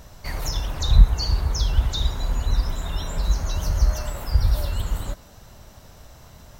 Lockdown Birdsong 27-03
A selection of nature sounds recorded when the traffic noise went away...lockdown 2020
Field-Recording, dog-walk, nature, birdsong